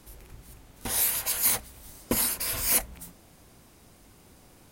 Sharpie Marker Pen Writing and Scribbling on Paper
Using a Sharpie marker pen to write and scribble on a piece of paper. Writing, a few dots to punctuate writing a sentence, drawing a heart then scribbling inside the heart shape to fill it in. Scribbling different speeds. Recorded on a Zoom H1.
different, drawing, fill, filling, heart, Marker, pen, scribble, scribbling, shapes, sharpie, speeds, variable